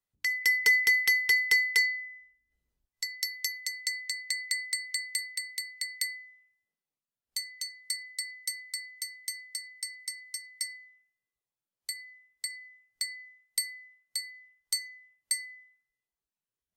spoon tapping glass
The sound of a spoon tapping on a glass, producing a clear ringing sound. Often used to get attention at formal occasions or large dinner settings.
Glass, Ringing, Spoon, Tapping